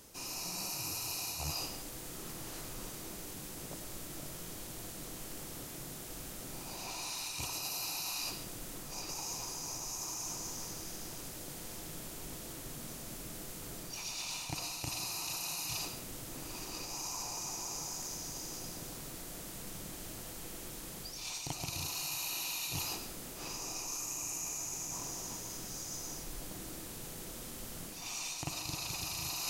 Dog is snoring 20130424T1140
My dog (Atlas, a labrador retriver), almost 11 years old, is sleeping (and snoring!) on the floor in the kitchen. Recorded with my Olympus LS-10.
dog, sleeping, snoring